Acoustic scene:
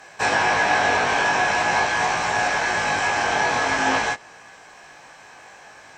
subway